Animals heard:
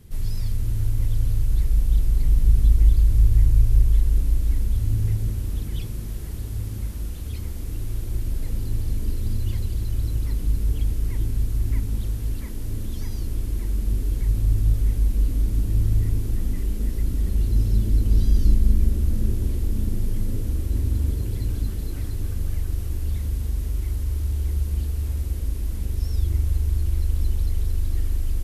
Erckel's Francolin, Hawaii Amakihi, House Finch